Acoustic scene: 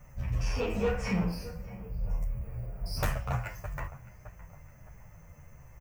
elevator